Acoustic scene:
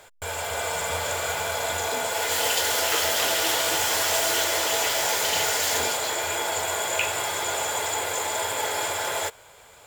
restroom